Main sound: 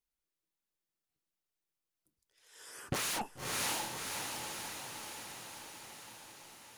sneeze